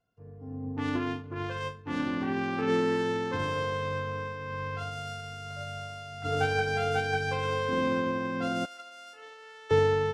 A melancholic but rhythmic theme that heavily features keyboard.